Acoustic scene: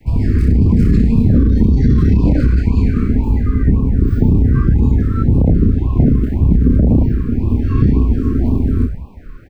park